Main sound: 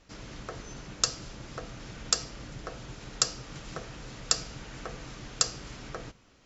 valve